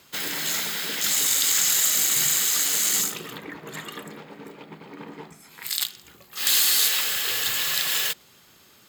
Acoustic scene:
restroom